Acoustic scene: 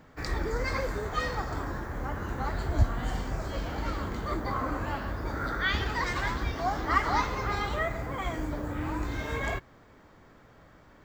park